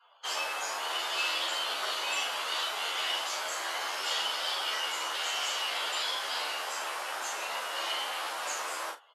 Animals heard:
Crimson-fronted Parakeet, Melodious Blackbird